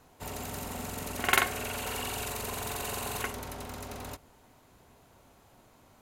The jigsaw in the wood shop at NYU's ITP dept. Cutting wood with increasing speed. Barely processed.